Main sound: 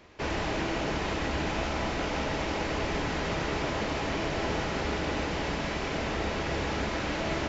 fan